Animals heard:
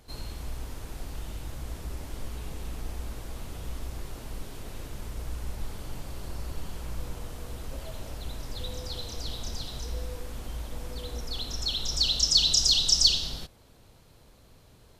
Eastern Wood pewee, Mourning Dove, Ovenbird, Pine Warbler, Red-eyed Vireo